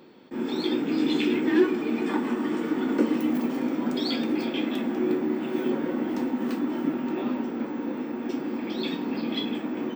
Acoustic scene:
park